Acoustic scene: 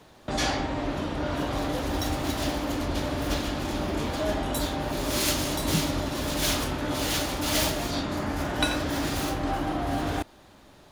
restaurant